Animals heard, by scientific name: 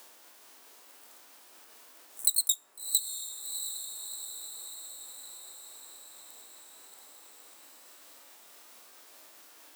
Eugryllodes escalerae